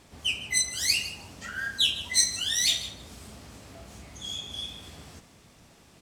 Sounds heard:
bird, wild animals, animal